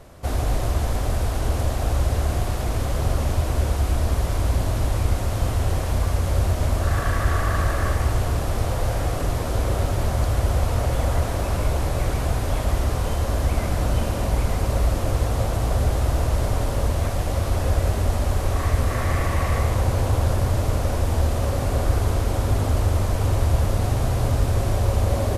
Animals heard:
unidentified bird